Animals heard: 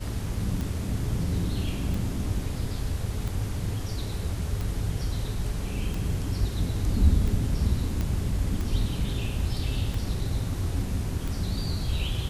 American Goldfinch, Eastern Wood-Pewee, Red-eyed Vireo, unidentified bird